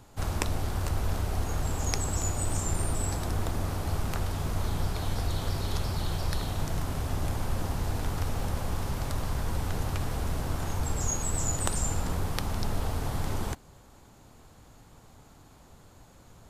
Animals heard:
Blackburnian Warbler, Ovenbird